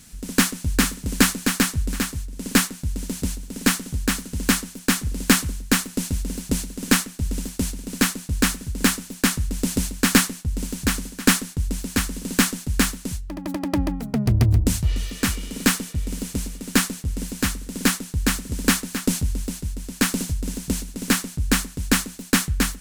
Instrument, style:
drum kit, latin